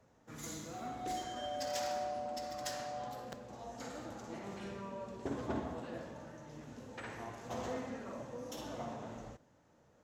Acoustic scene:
cafe